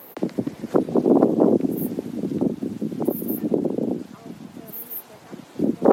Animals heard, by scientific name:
Ephippiger ephippiger